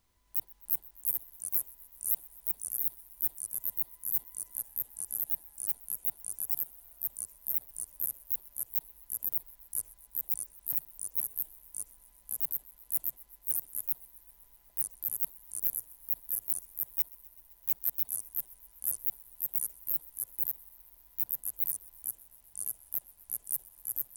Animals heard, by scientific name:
Phaneroptera nana